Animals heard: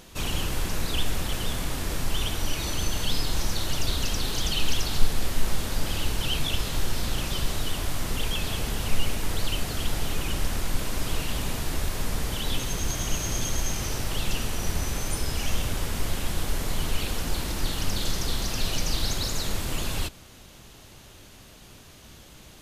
Black-and-white Warbler, Black-throated Green Warbler, Chestnut-sided Warbler, Downy Woodpecker, Ovenbird, Red-eyed Vireo